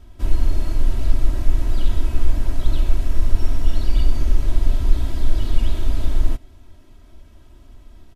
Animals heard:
Black-throated Green Warbler, Ovenbird, Red-eyed Vireo